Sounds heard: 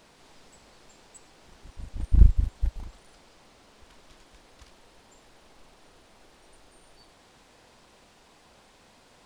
wind, bird, wild animals, animal